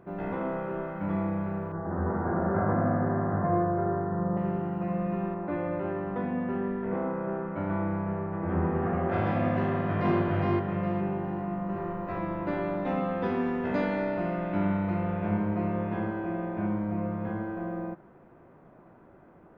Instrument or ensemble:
solo piano